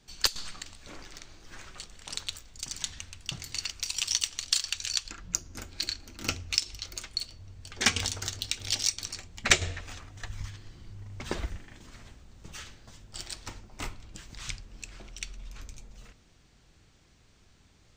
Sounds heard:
door open close, footsteps, keychain